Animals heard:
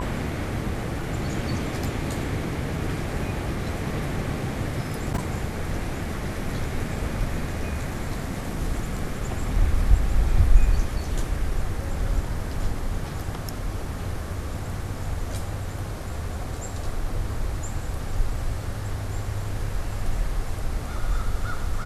American Crow, Black-capped Chickadee, Blue Jay